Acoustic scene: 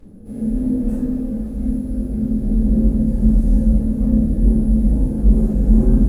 elevator